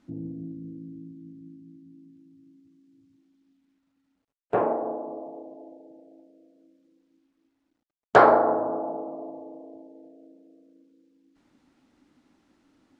timpano, 71 cm diameter, tuned approximately to A.
played with a yarn mallet, on the very edge of the drum head.